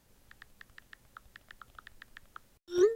Short Text and Send
iPhone text message with three words and send
iPhone, Send-text, Text